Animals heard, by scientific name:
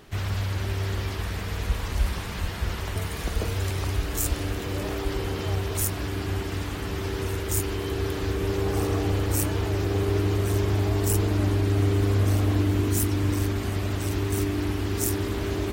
Chorthippus brunneus